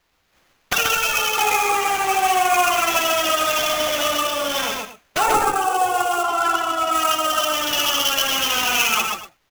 scream man
scream, human, ah, raw